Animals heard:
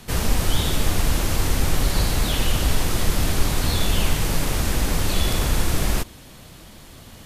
Blue-headed Vireo